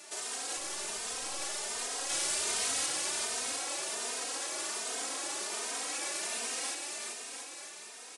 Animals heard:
Tufted Titmouse